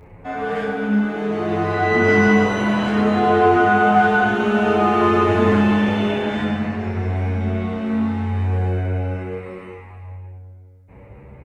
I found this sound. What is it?
A 14 second fragment of scary music. It could be used to do a soundtrack.